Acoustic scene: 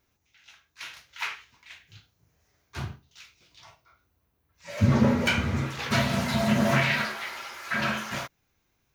restroom